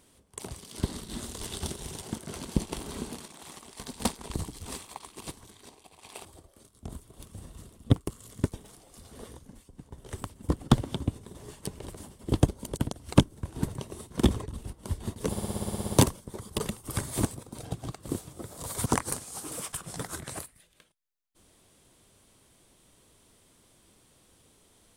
extracting an item out of a small cardboard box with microphone inside the box